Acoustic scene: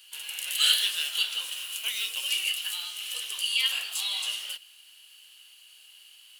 cafe